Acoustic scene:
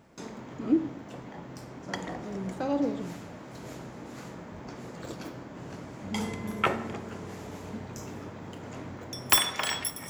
restaurant